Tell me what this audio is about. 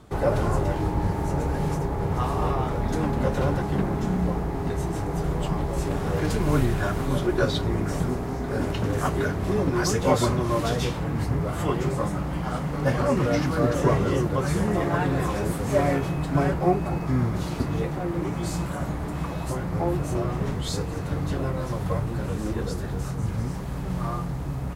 Train ambience and people talking on S-Bahn ride from munich airport to central station.
Recorded with Zoom H1 and Rycote windscreen.
LoCut OFF, manual level
electric, electric-train, metro, people, rail-way, railway, riding